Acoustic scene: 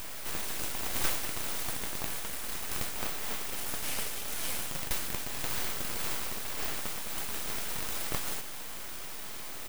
crowded indoor